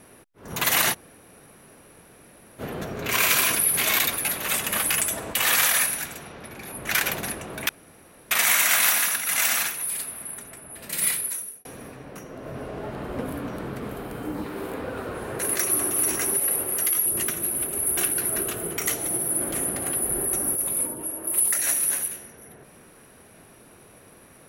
Chains being pulled recorded indoors.
chains, metal, money, rattle, rattling, shake